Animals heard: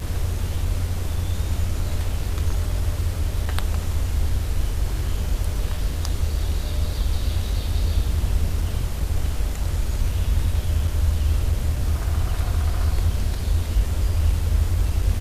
Black-capped Chickadee, Downy Woodpecker, Ovenbird, Red-eyed Vireo, Yellow-bellied Flycatcher